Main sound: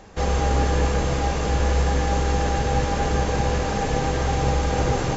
fan